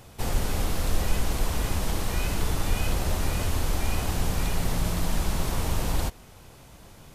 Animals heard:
Red-breasted Nuthatch